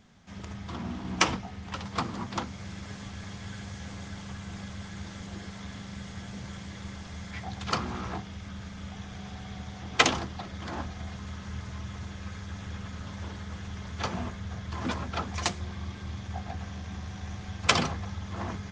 Sound of VHS tape being rewinded/fowarded and ejected from device.